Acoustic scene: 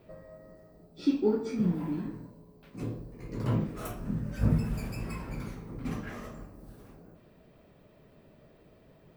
elevator